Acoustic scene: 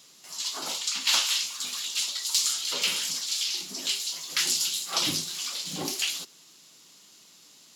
restroom